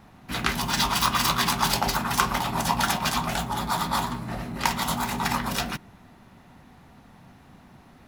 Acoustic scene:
restroom